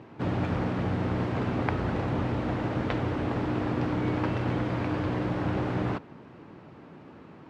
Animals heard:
Hermit Thrush